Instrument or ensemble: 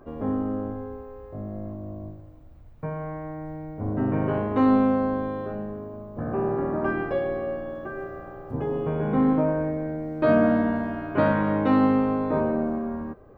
solo piano